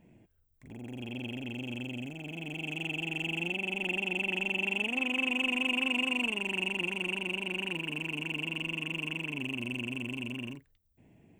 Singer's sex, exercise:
male, arpeggios